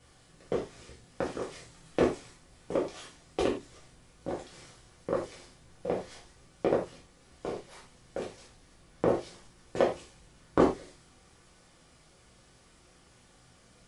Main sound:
footsteps